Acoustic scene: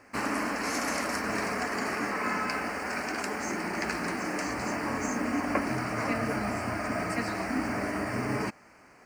bus